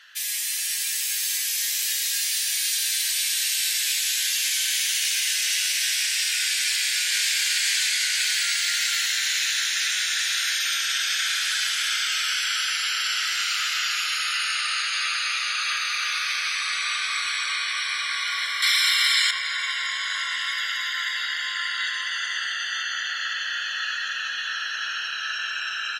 This results in a 'falling pitch' falling from very high.
The last 8 instances had varying speeds and have 'negative' speeds towards the end, resulting in the rising pitch in the end.